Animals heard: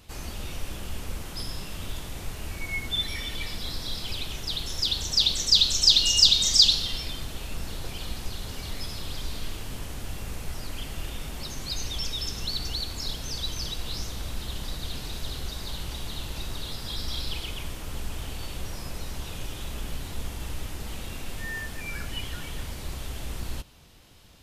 Hairy Woodpecker, Hermit Thrush, Indigo Bunting, Mourning Warbler, Ovenbird, Red-eyed Vireo